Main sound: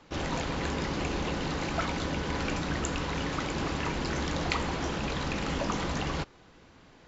pump